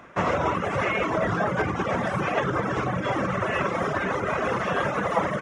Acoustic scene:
subway